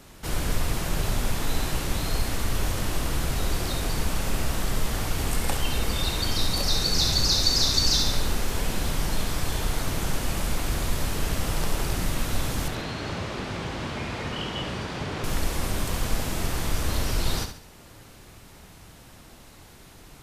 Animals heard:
Eastern Wood pewee, Ovenbird, Swainson's Thrush